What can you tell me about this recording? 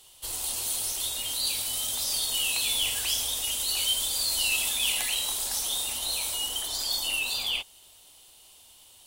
cool tropical rainforest sounds. Quick Mark #8